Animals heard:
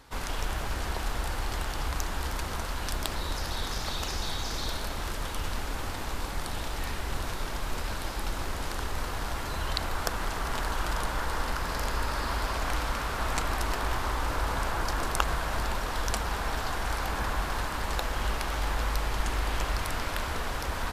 Ovenbird, Pine Warbler